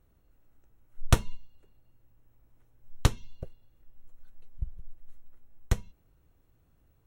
basketball ext dribble bounce hard surface
bounce, dribble